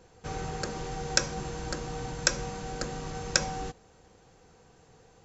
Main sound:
valve